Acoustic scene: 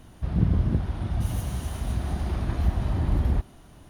street